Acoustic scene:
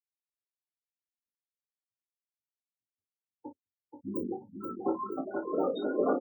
elevator